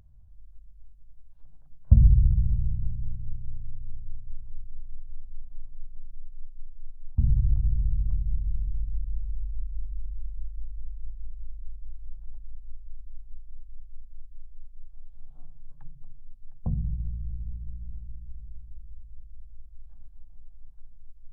FX SaSc Low Heavy Metal Impacts 01 Hits Metallic Fence Geofon
Low Heavy Metal Impacts 01 Hits Metallic Fence Geofon